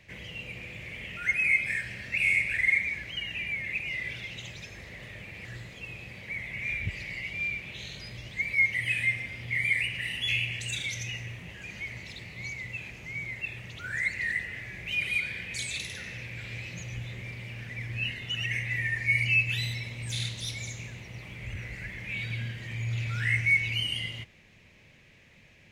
Spring singing of Dutch birds
Audio recording from the attic window.
Small Dutch town Duiven.
Mid 2000's